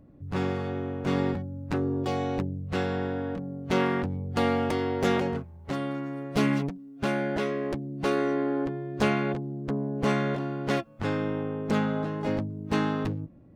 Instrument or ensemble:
acoustic guitar